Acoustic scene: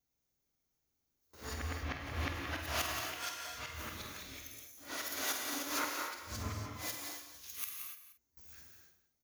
kitchen